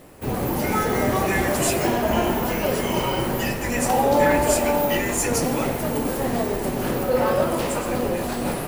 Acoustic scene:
subway station